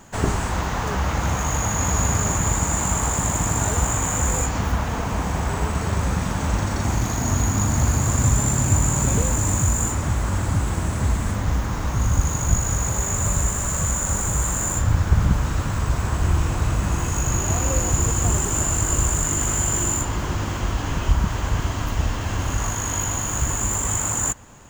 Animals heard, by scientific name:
Tettigonia cantans